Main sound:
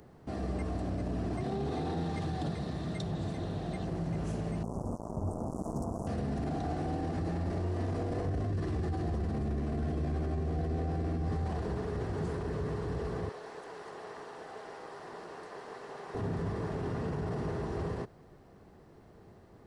car